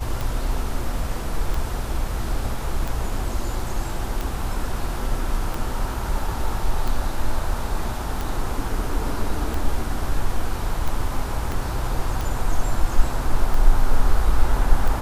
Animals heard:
Blackburnian Warbler